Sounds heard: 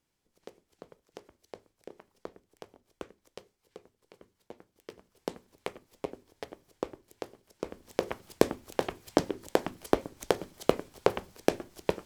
run